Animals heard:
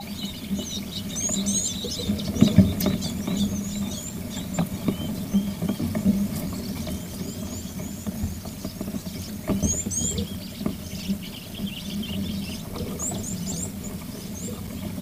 Common Bulbul, Red-cheeked Cordonbleu